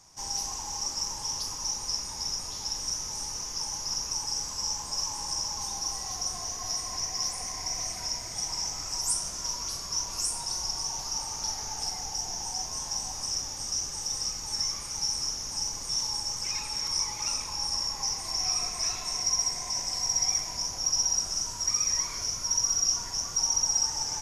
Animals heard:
Black-faced Antthrush, Green Ibis, unidentified bird